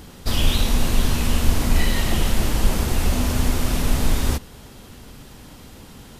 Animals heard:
Blue Jay, Red-eyed Vireo